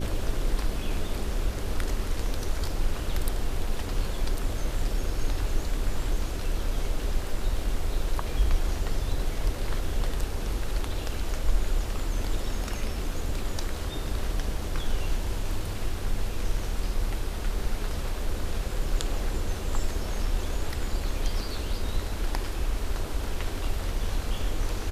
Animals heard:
Black-and-white Warbler, Common Yellowthroat, Red-eyed Vireo